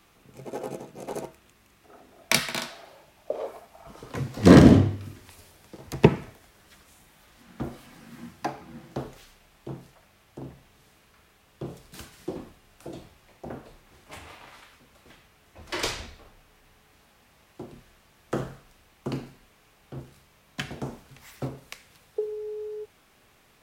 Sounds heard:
door open close, footsteps, phone ringing